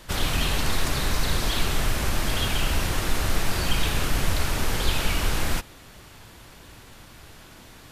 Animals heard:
Ovenbird, Red-eyed Vireo